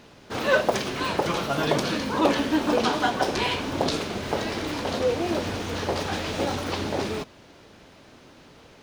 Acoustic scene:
subway station